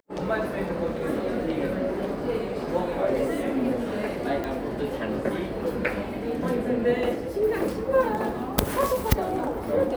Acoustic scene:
crowded indoor